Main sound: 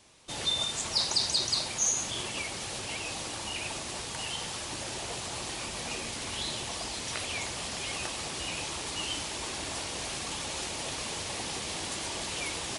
bird chirp